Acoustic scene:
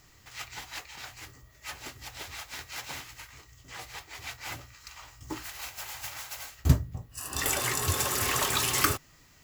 kitchen